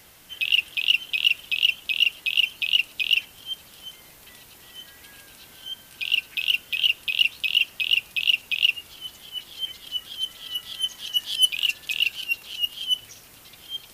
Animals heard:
Pygmy Batis, Yellow-breasted Apalis